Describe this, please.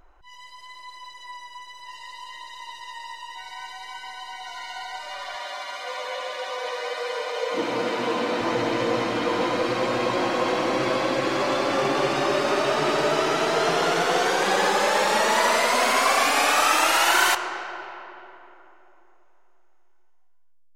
Horror movie strings
This sound effect was made with two tremolo string SoundFonts, pitch bend, and about 2 seconds of reverberation as sweetener. Not perfect, but passable. Use it in anything you like, but please give a little credit to the creator.
strings, orchestra, tremolo, film, movie, cinematic, horror, scary, creepy, glissando